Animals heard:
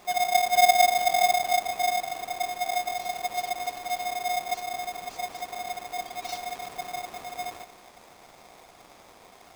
Hawaii Amakihi, Northern Cardinal